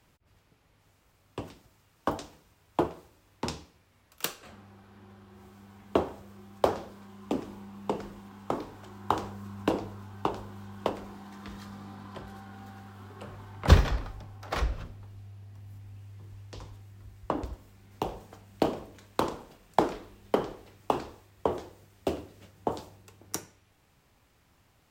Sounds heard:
footsteps, light switch, window open close